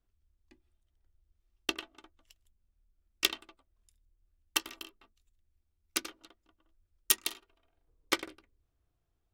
Lapices caen sobre mesa
pencils fall on the table
pen, table, lapiz, fall